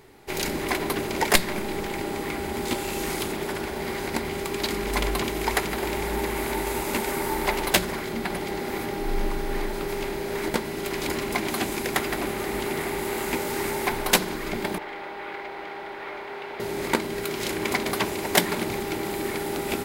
samsung laser printer rhythm mic movement
unrelenting samsung laser printer in successful rhythmic print activity, with some audible movement of the recorder.
Edirol R-1
machines, field-recording, office, laser-printer, printer